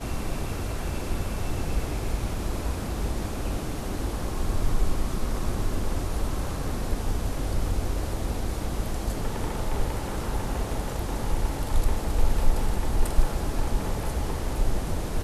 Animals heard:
Yellow-bellied Sapsucker, unidentified bird